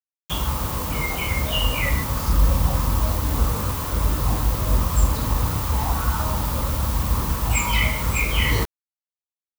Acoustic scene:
park